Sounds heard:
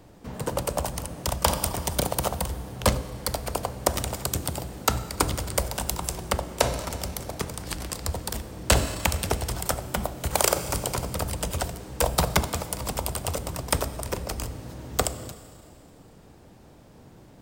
keyboard typing